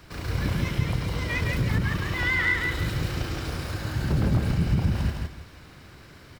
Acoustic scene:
residential area